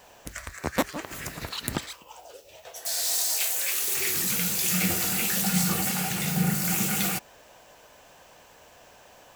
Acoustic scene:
restroom